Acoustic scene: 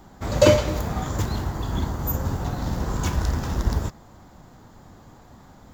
park